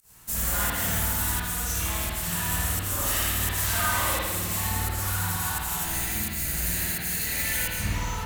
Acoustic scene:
cafe